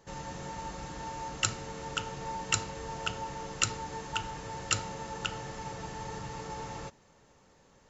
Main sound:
valve